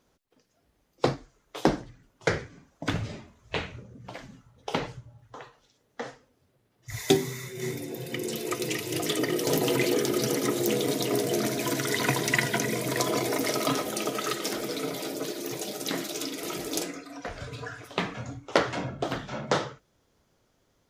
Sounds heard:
footsteps, running water